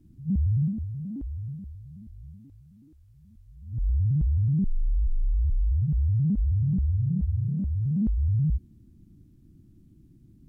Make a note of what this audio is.
A Whole-Tone scale midi sequence via CV played by all 3 oscillators of the Arp 2600 with the filter manipulated by hand. The Pulse width of osc. 2 is controlled via an external LFO on triangle wave. The mono output fed directly to Line amp in AMEK CIB, slightly compressed and straight into Digidesign mBox